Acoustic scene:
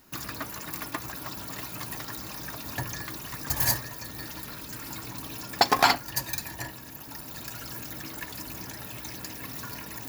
kitchen